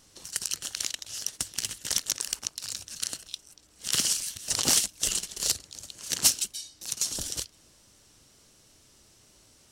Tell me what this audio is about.
Recorded CandyWrapper04
Ruffling a candy wrapper.
wrapper, candy